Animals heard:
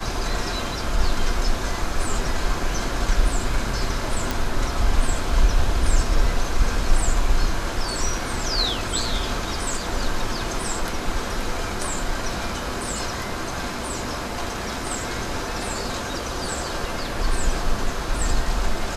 Rufous-collared Sparrow, unidentified bird